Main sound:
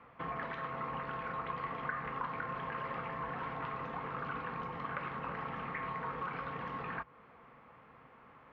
pump